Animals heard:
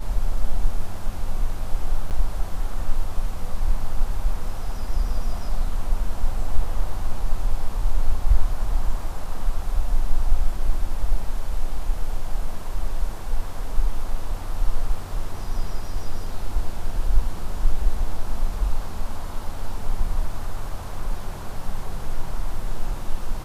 Golden-crowned Kinglet, Yellow-rumped Warbler